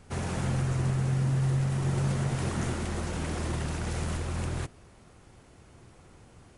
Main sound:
ship or boat